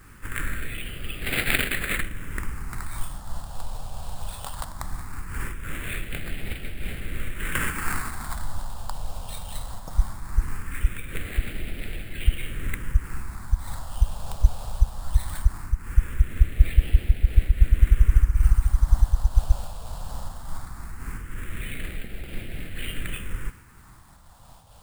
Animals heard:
Black-throated Blue Warbler, Red-eyed Vireo